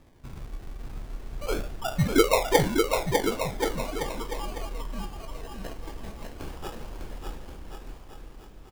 My spouse got this recording for me for one of my projects. We were at our noisy downtown Boston apartment, so there is a lot of reverb and outside noise. Dug makes a variety of noises pretty consistently during this 6 minute recording, but he is more tame and reserved than other cockatiels I've met (luckily for our sanity!).